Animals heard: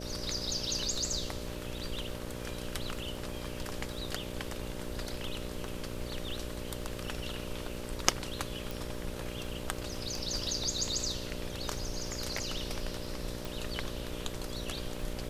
Chestnut-sided Warbler, Red-eyed Vireo